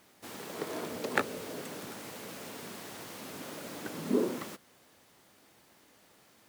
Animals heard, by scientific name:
Baetica ustulata